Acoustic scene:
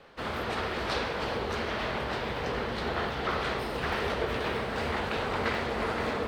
subway station